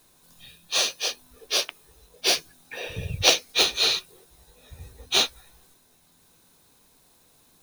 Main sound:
sniff